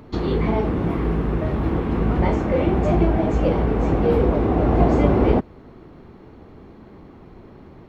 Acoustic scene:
subway